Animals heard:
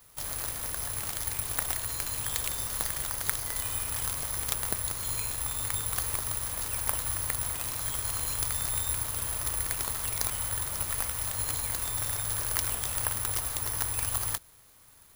Black-capped Chickadee, Wood Thrush